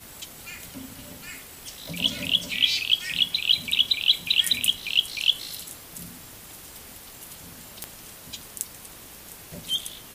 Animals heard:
Fork-tailed Drongo, White-bellied Go-away-bird, Yellow-breasted Apalis